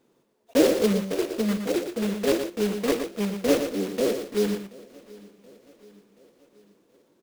Cat Pant
Sound of a panting cat.
cat, panting, tired